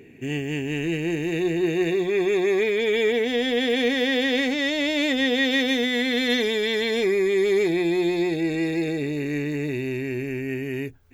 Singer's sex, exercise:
male, scales